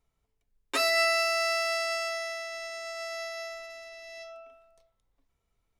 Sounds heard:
bowed string instrument, musical instrument, music